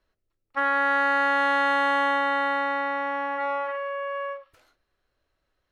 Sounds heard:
wind instrument and woodwind instrument, musical instrument, music